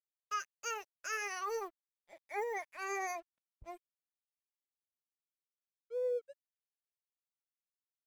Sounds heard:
speech, human voice